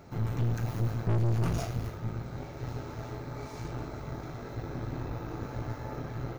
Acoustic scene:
elevator